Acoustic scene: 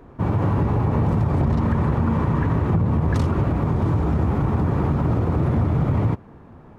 car